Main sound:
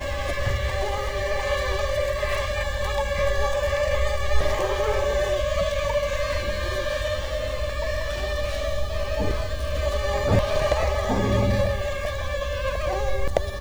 mosquito